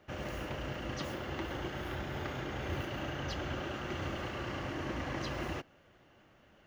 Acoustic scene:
street